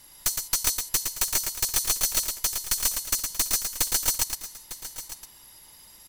hihat line done with a mam adx-1. played by a midisequence by a mam sq-16.